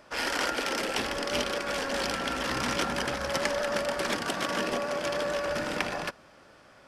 An old electric roller shutter opening. This is a small PVC shutter that is installed at a French window door at my house. The shutter has about 2.1m high by 1.2m wide (the size of the window). Notice that the motor is really making an effort to pull the shutter.
electric, open, window, roller, shutter, old